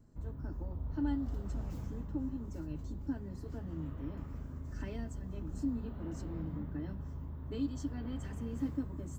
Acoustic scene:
car